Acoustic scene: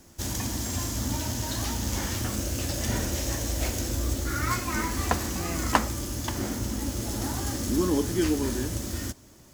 restaurant